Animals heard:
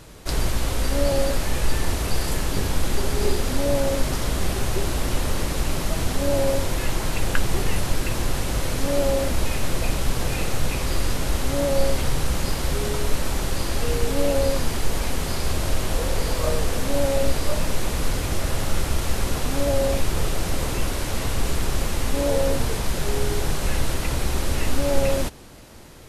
unidentified bird